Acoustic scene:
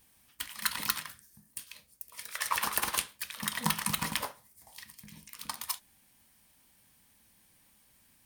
restroom